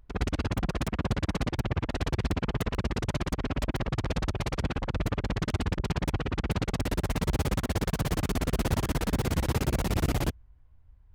Made with modular synth